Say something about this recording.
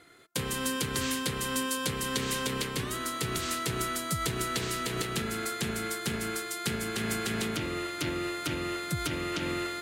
Slow Dubstep Demo [Remix]
bass, dubstep